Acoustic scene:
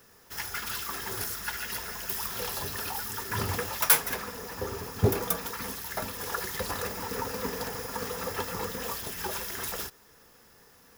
kitchen